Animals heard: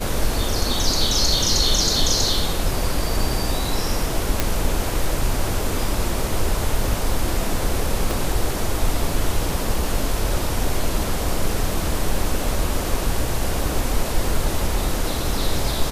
Black-throated Green Warbler, Ovenbird